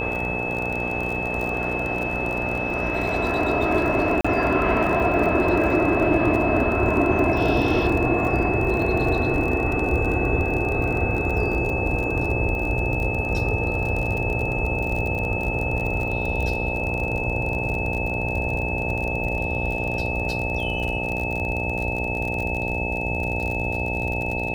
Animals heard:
Northern Flicker, Red-winged Blackbird